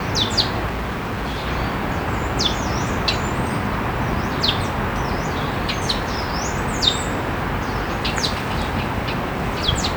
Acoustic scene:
park